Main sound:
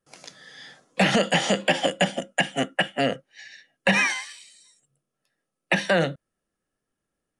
cough